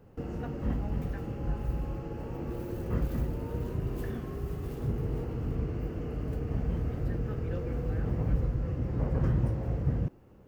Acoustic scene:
subway